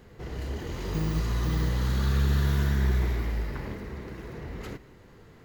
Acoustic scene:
street